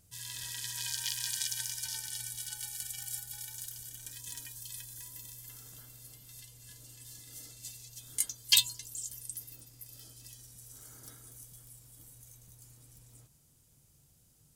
bubbles mono
a sound created from bubbles of sparkling wine
dźwięk stworzony z bąbelków musującego wina
ambience, ambient, atmosphere, atmospheric, bubbles, design, effect, experiment, experimental, sci-fi, sound, sound-design, soundscape, sparkling, wine, wine-glass